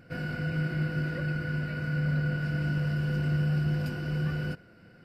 Recording from inside the cabin as we take off from Sacramento California